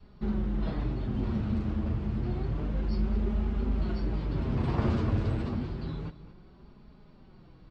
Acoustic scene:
bus